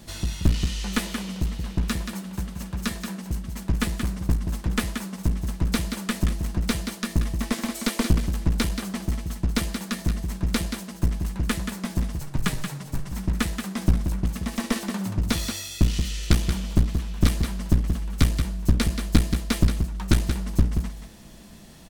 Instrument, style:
drum kit, rock